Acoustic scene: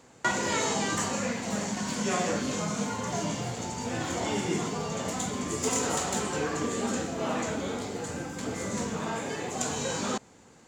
cafe